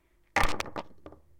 rock collisions
Sound recording of rocks colliding together.